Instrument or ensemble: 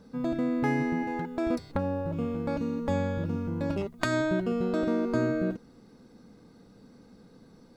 acoustic guitar